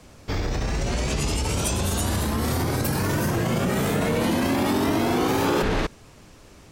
Spaceship whoosh 2
"Charging" type of sound. Could be used for spaceship taking off/entering hyperspace or some sci-fi machinery powering up. Made with Pure Data and Ableton.
charge, noisy, energy, takeoff, sound, generator, canon, plasma, spaceship, engine, charging, futuristic, sci-fi, design, laser, build-up, whoosh, weapon